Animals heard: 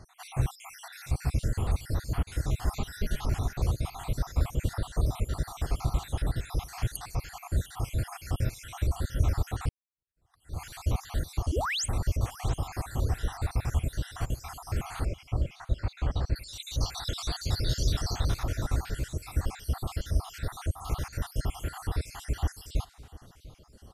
American Crow, Ovenbird